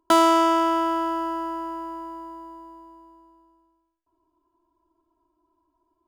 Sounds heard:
acoustic guitar, guitar, plucked string instrument, musical instrument, music